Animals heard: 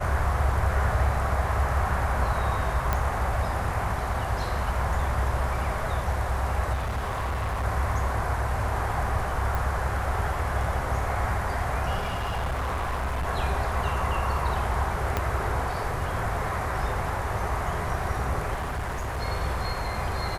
Baltimore Oriole, Blue Jay, Red-winged Blackbird